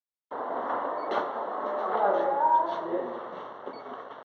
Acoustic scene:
elevator